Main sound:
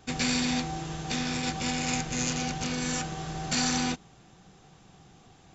slide rail